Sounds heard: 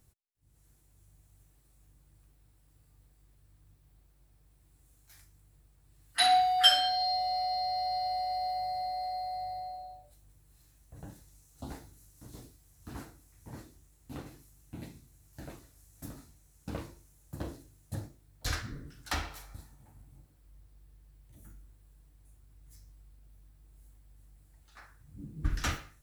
bell ringing, door open close, footsteps